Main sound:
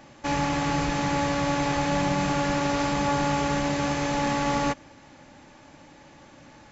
fan